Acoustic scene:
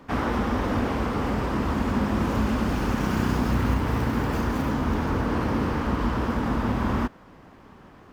street